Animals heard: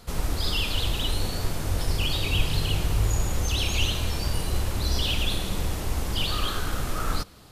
American Crow, Brown Creeper, Eastern Wood pewee, Hermit Thrush, Red-eyed Vireo